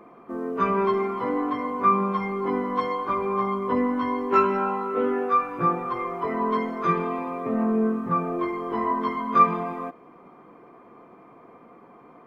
Piano Easy 1
Easy loop piano. Cuted for Loop.
Made by synth.
easy, loop, piano, soft